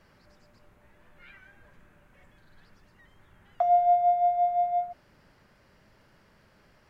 Targowek-Park-Brodnowski-godzina-14-45
PL: Nagranie zegara z Parku Bródnowskiego na Targówku w Warszawie.
ENG: Recording clock Bródno park Targowek in Warsaw.
bell, bells, clock, ring, Targ, wek, zegar